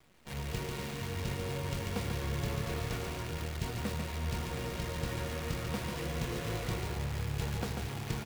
Genre: Cinematic
Track: 64/100
Trying my new drum library.